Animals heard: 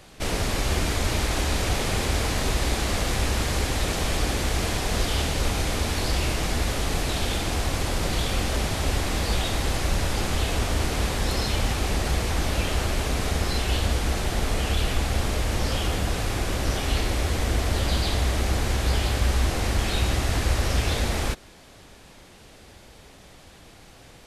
Red-eyed Vireo